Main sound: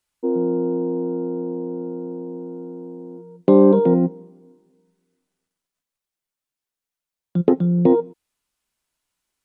piano